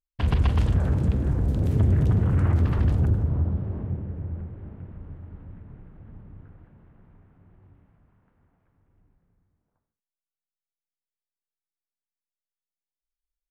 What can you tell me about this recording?
[BG] Combat
A very brief combat zone background clip.
It was made to be played very low in the background, just to support the foreground action of a short transitional scene. So there is not a lot of in-your-face action. Mostly a rolling rumble to represent distant off screen elements, and mid-distant small arms fire.